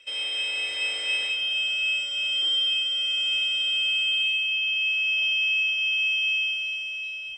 19.07.2010: about 20.00. In the Arsenal Gallery during the International Choreographic Performance Festival Serendypia. The awful sound from Gilad Ben Ari's performance. When he stood sounding when he was in the vertical position the sound were disappearing.
performance-festival, performance, squel, high-frequency, poland, field-recording, poznan